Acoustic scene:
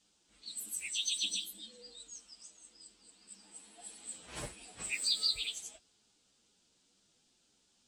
park